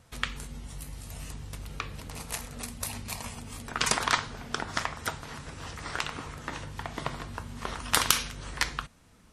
Rolling and lighting a cigarette recorded late at night with my Olympus digital voice recorder WS-100.
household, human, lofi